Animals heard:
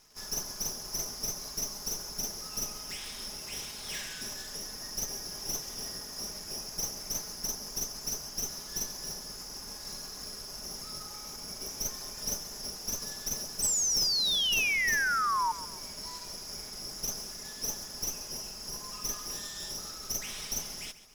Black-capped Becard, Black-faced Antthrush, Bright-rumped Attila, Dusky-capped Greenlet, Gray Antbird, Screaming Piha, Thrush-like Wren, unidentified bird